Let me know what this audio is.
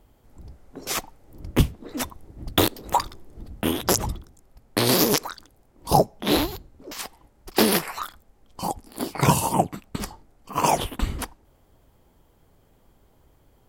Icky Worm Slime Monster
Slime monster sounds. Made with my mouth.
Recorded with Zoom H2. Edited with Audacity.
alien, creature, drip, glibber, gooky, growl, liquid, monster, mouth, mucoid, mucus, roar, saliva, slime, slimy, slow, spit, suck, worm, worms